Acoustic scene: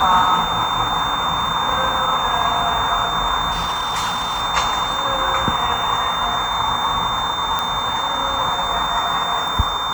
park